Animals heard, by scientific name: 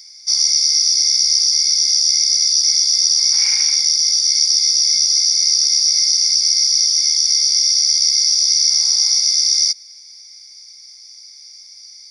Boana albopunctata